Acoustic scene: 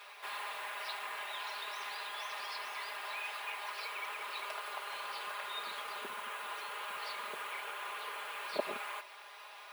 park